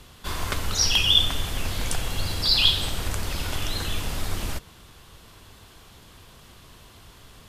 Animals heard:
Red-eyed Vireo, Wood Thrush, Yellow-bellied Sapsucker